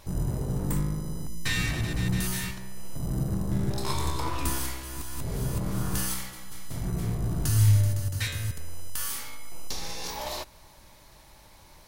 PatDrums3NastyIntro
Drumloops and Noise Candy. For the Nose